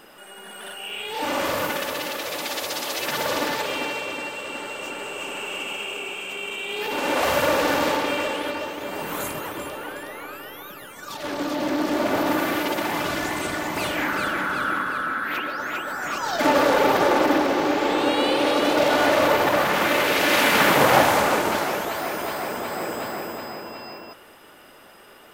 ESERBEZE Granular scape 19
16.This sample is part of the "ESERBEZE Granular scape pack 2" sample pack. 4 minutes of weird granular space ambiance. Space radio interference screams & storms.
drone, electronic, granular, reaktor, soundscape, space